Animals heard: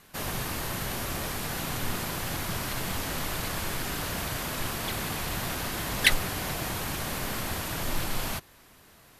Gray-crowned Rosy-Finch